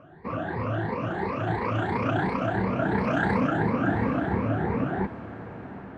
FX - vehiculos 2